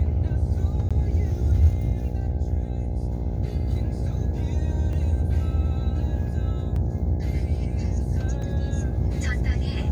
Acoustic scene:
car